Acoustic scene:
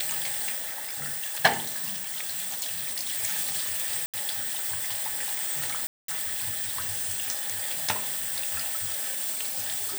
restroom